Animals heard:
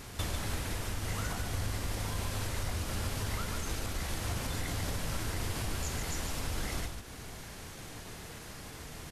Keel-billed Toucan